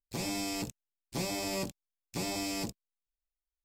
Loopable recording of a Nexus 6 cell phone vibrating on a glass top table. Recorded with my Zoom H6.